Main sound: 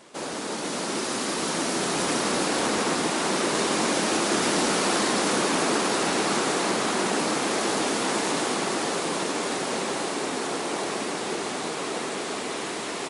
wind